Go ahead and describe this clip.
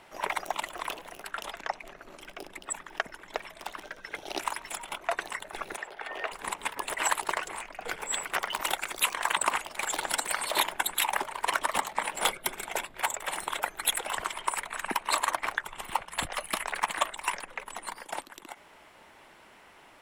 Critters creeping
Various layers of things scraping to create a visceral sound bed that evokes creepy crawly things. Created using various wire brushes slowly scraping against different surfaces.
animals, bugs, crawling, creature, creepy, cringe, disgusting, haunted, horror, insects, monster, scary, swarm, terror, uncomforable, visceral